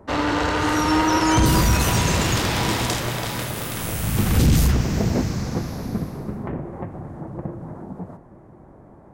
chronosphere-ish
"zeezack" requested a teleportation sound that resembled the Chronosphere from an old strategy game. Mostly using sounds I had on hand - this is pretty close. I could have gotten closer if I used some of my sound effects libraries - but I didn't. The only sound that wasn't mine was:
sci-fi, soundeffect